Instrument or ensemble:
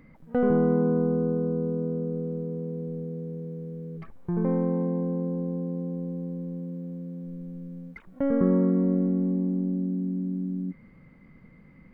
electric guitar